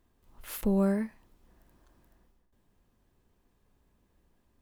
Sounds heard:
human voice